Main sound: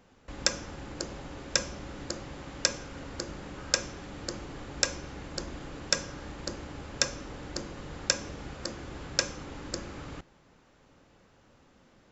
valve